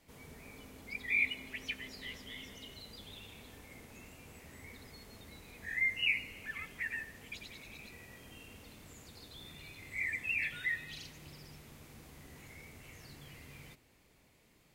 Early Bird after clock change - winter to summer 2017
First birds after clock change. Recorded in Kiel-Gaarden 2017